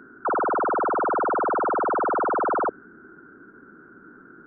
Laser Machine Gun
Laser 1 (repeating 50 times)
battle, game, gun, laser, machine, movie, robot, sci-fi, space, war, weapon